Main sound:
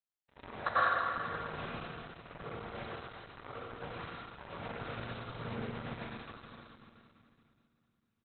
valve